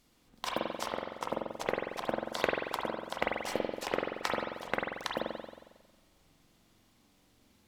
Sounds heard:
run